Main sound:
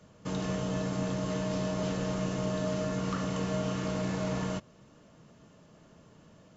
pump